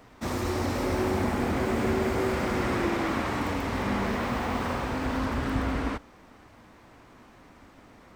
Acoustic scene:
street